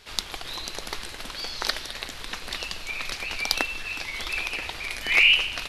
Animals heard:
Hawaii Amakihi, Omao, Red-billed Leiothrix